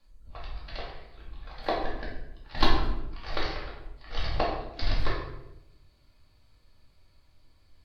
Some paper sounds.
paper, page, pages, turn, book, newspaper, turning, magazine, books, reading, read, flip, flick